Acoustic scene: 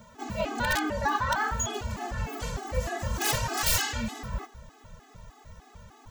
crowded indoor